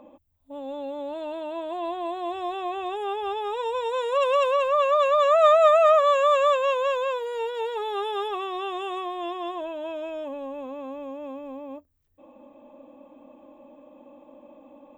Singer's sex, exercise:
female, scales